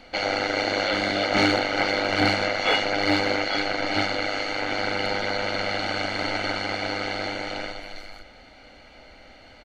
Sound of a 1950's AM radio channel surfing.
Broadcast, Noise, Radio, Static